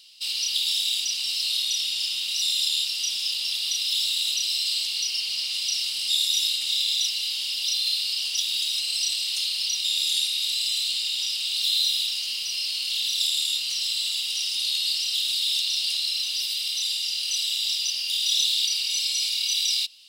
Fall Field Crickets - 1
Recording of fall field crickets (chirping/droning) on 10.6.2014 in the deep woods of East Texas - used a Tascam DR-680 recorder (Busman mod) with 2 Rode NT1A mics. Mics setup with 120°angle/21cm spacing, 6 feet above ground. Recorded 1am to 4am - fairly quiet except for highway traffic 2-3 miles away. Light breeze from direction of highway, which brought in traffic noise some. Download is smoother sounding, less brittle.
Technical:
EQ'd down distant traffic noise and wind, most everything from 1500 Hz and lower. Rolled off everything < 16 Hz. NT1A's tend to be a little bright, so also EQ'd opposite the mics' freq chart to smooth out sound better. Stereo width okay, no adjustment. Did EQ a couple of crickets down, mainly some loud ones closest to the mics. That made it easier to hear crickets with lower tones and those droning instead of chirping.
tascam-dr680, boykin-springs, forest-crickets, NT1A, crickets, fall-field-crickets, chirp, east-texas, chirping, field-crickets